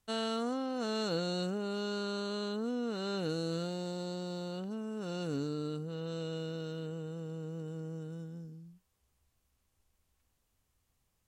Open and close dry
atist, free, frre, help, idee, song, vocals